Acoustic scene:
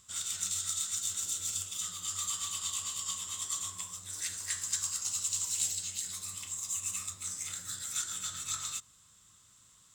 restroom